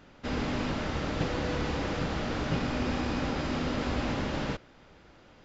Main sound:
slide rail